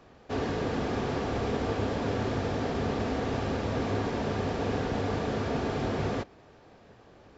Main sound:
fan